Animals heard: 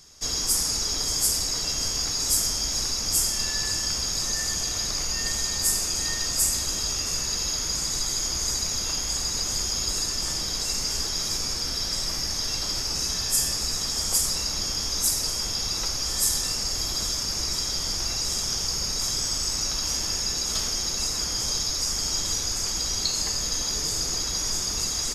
Little Tinamou